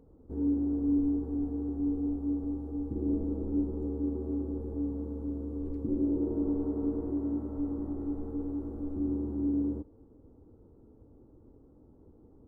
Medium level resonance from rhythmic slow beats at 30-inch diameter Ziljian gong, struck with hard 3 1/2" diameter yarn-wrapped Ziljian mallet. Recorded with Zoom H4N located 8-feet directly in front of gong, 2-feet off floor.